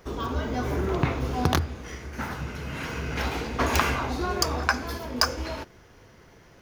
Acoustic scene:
restaurant